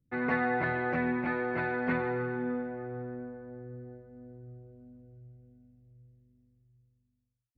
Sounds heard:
electric guitar, guitar, plucked string instrument, musical instrument, music